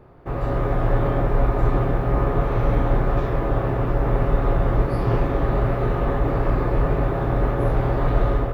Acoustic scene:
elevator